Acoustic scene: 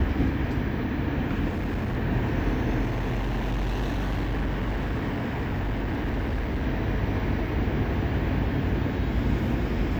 street